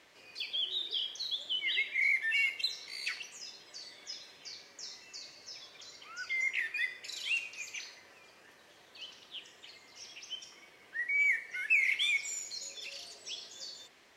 Soundscape Featuring Blackbird
A blackbird recorded at Phyllis Currie Nature Reserve in Essex, UK. There are many birds in the background, including chiffchaff, wren, Indian peafowl (peacock), woodpigeon, blackcap, with pheasant and magpie making brief appearances.
Recorded with Sennheiser K6/ME66 attached to a Zoom H5. No noise reduction. The only editing was to cut aircraft noise. This was done with Audacity.
nature, birds, blackbird, ambient, birdsong, soundscape, field-recording